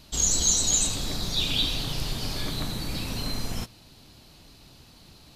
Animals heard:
Black-and-white Warbler, Ovenbird, Red-eyed Vireo, Winter Wren